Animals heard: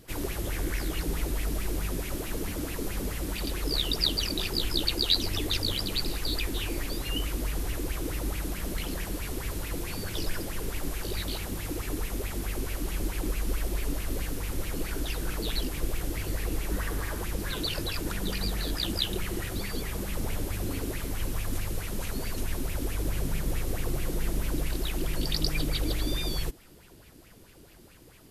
Erckel's Francolin, Eurasian Skylark, Hawaii Amakihi